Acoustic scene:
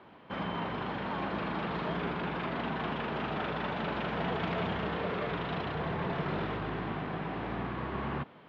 street